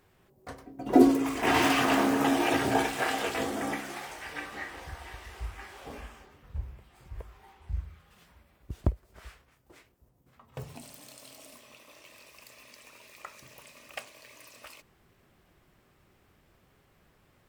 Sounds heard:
footsteps, running water, toilet flushing